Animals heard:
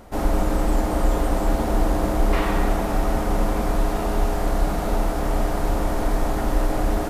Blackburnian Warbler